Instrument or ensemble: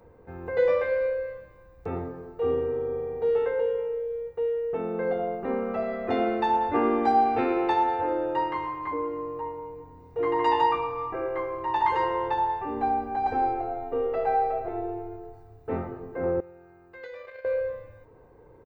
solo piano